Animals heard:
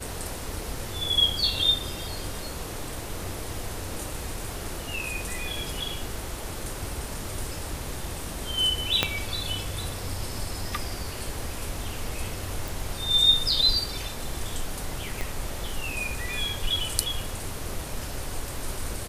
Black-headed Grosbeak, Hermit Thrush, Orange-crowned Warbler